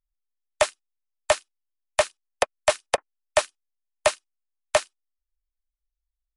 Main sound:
drums